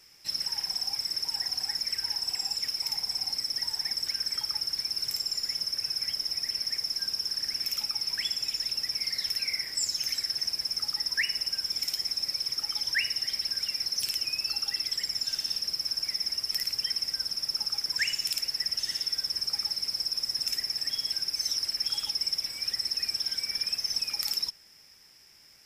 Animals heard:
Slate-colored Boubou, White Helmetshrike